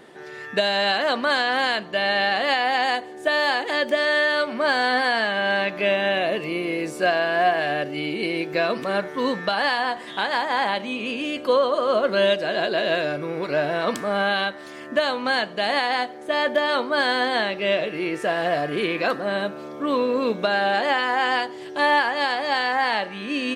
Carnatic varnam by Ramakrishnamurthy in Abhogi raaga
Varnam is a compositional form of Carnatic music, rich in melodic nuances. This is a recording of a varnam, titled Evvari Bodhana Vini, composed by Patnam Subramania Iyer in Abhogi raaga, set to Adi taala. It is sung by Ramakrishnamurthy, a young Carnatic vocalist from Chennai, India.
carnatic, carnatic-varnam-dataset, compmusic, iit-madras, music, varnam